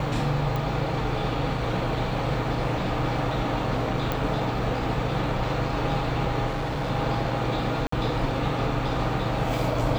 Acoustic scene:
elevator